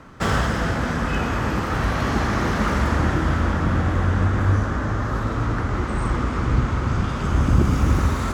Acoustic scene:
street